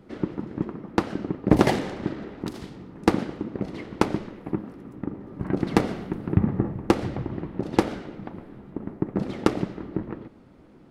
Fireworks without or with not so much peaks.